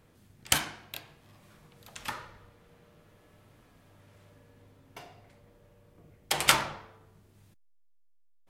DOOR OPEN CLOSE-004
Door Open Close
Close, Door, Open